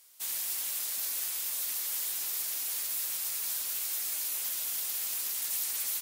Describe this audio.
Blue noise is also called azure noise and its power density increases 3 dB per octave with increasing frequency over the frequency range.